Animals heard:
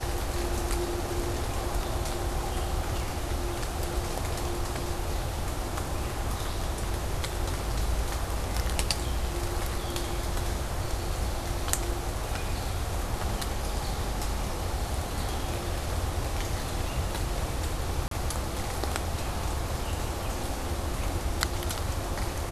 unidentified bird